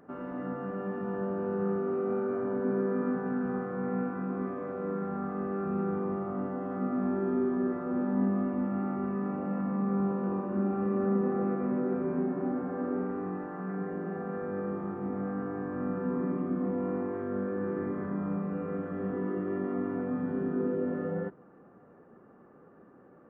Music ambience, slow, piano, playing, reversed, dramatic
Reversed and stretched recording of me playing on a piano.